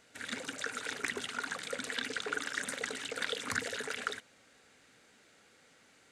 River Flow Loop
ambient, babbling, bubbling, flowing, meditative, relaxation, relaxing, river, splash, stream, trickle, trickling